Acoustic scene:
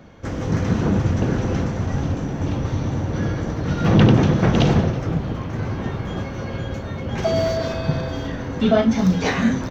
bus